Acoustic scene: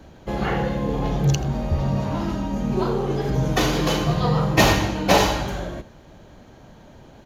cafe